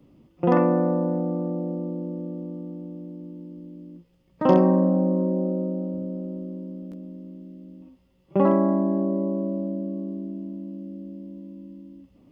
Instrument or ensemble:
electric guitar